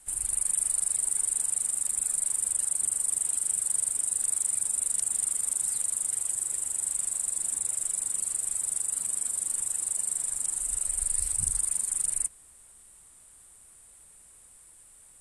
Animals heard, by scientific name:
Okanagana bella